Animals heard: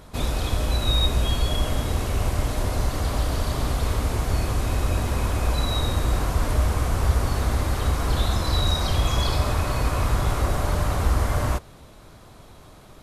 Black-capped Chickadee